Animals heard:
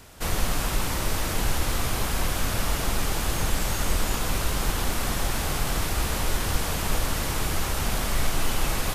Blackburnian Warbler